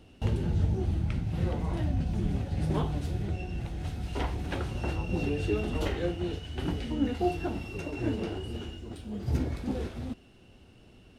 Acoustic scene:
subway